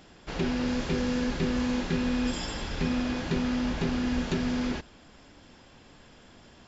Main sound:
slide rail